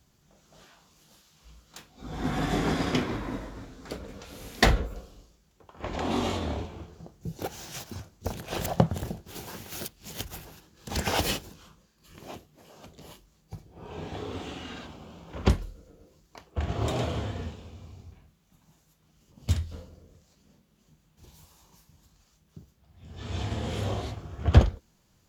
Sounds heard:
wardrobe drawer open close